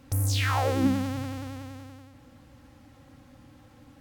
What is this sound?
analog lazer fx
From a Minimoog
synthetizer, soundfx, analog, moog, sfx, minimoog, lazer, fx, laser, synth